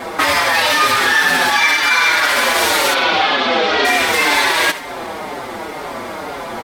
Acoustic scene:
crowded indoor